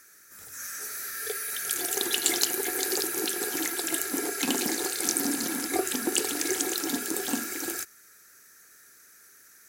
Sound of waterflow